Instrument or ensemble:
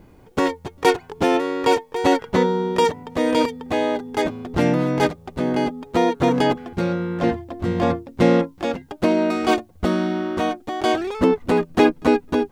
acoustic guitar